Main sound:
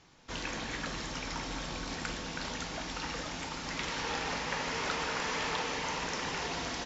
pump